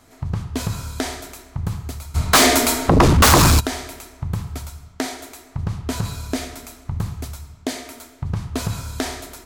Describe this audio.
Funk Shuffle C
Funk Shuffle 90BPM
beat, drum, funk, shuffle, swing